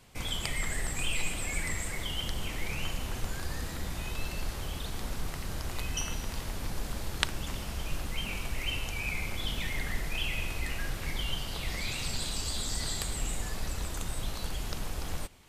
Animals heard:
Black-and-white Warbler, Eastern Wood pewee, Ovenbird, Red-breasted Nuthatch, Rose-breasted Grosbeak